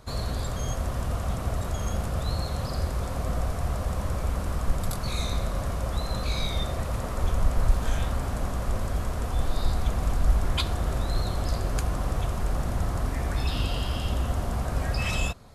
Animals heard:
Common Grackle, Eastern Phoebe, Red-winged Blackbird, unidentified bird